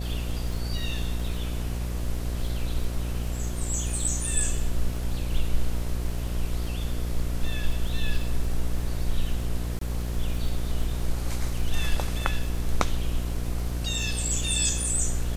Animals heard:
Blackburnian Warbler, Blue Jay, Red-eyed Vireo